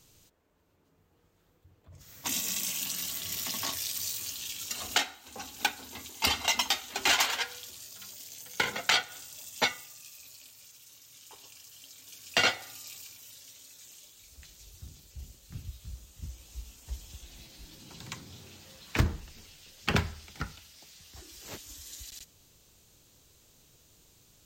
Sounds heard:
cutlery dishes, door open close, footsteps, running water, wardrobe drawer open close